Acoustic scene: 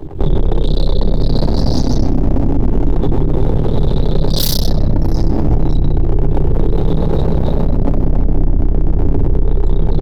elevator